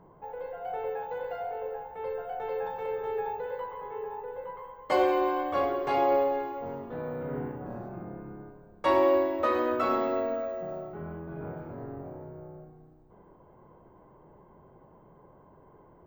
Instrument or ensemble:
solo piano